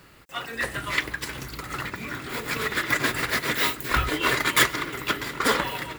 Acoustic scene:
kitchen